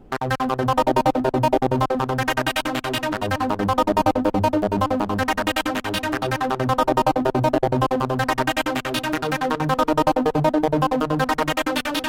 delayed trance riff